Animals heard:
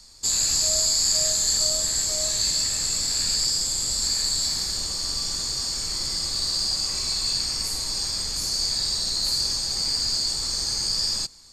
Amazonian Pygmy-Owl, Tawny-bellied Screech-Owl